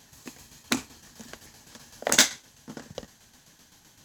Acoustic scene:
kitchen